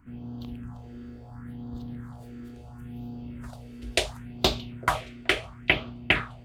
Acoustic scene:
kitchen